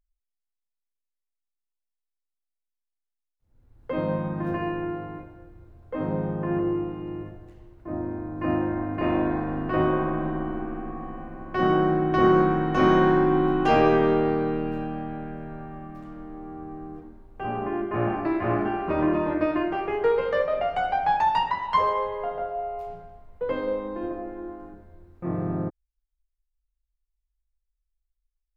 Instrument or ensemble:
solo piano